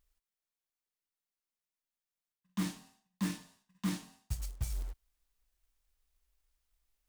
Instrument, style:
drum kit, funk